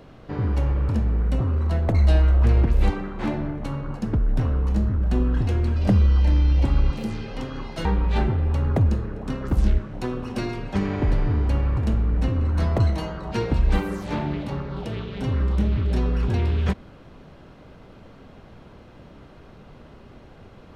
Thanks, and have a nice day! I also added some sweet FX, too! :P
Sound Count: 37
Tempo: 120 BPM
Victornatas, haunted, thrill, creepy, suspense, combination, horror